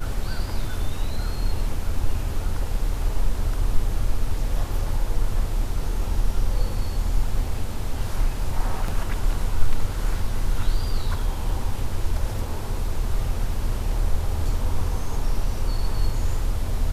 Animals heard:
American Crow, Black-throated Green Warbler, Eastern Wood pewee